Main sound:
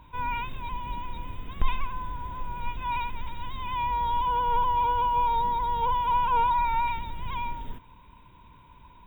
mosquito